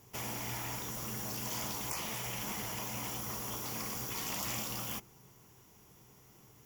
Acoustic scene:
restroom